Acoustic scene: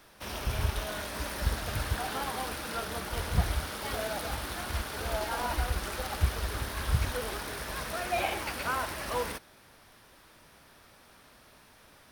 park